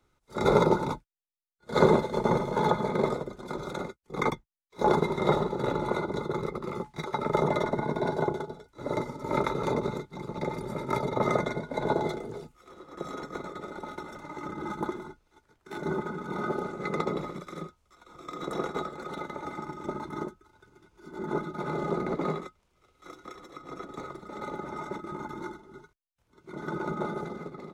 stone tile dragging friction scrape m10
Scraping heavy stone tiles against each other. Recorded with Sony PCM m10
heavy, scrape